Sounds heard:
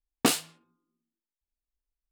snare drum, drum, percussion, musical instrument, music